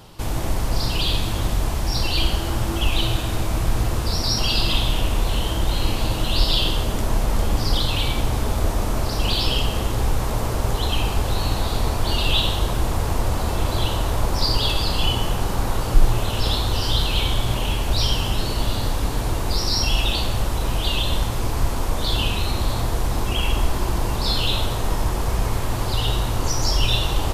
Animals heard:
Eastern Phoebe, Red-eyed Vireo, Scarlet Tanager